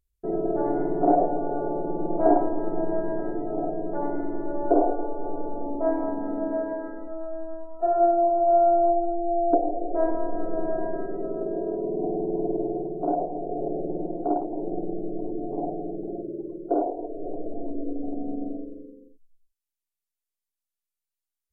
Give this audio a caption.
STM2 intro pianoknock
Faint piano middle tones of an over processed midi sequence.